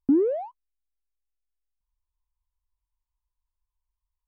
Cartoon jump
Jumping sound for a cartoon or a video game. Made in Serum for the animated short "Or was it a dream?" which you can see here if you wish to hear the sound in its original context.
If you use the sound in a somewhat interesting project, leave a link below :)